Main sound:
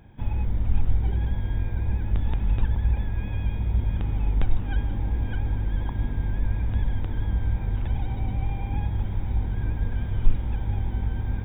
mosquito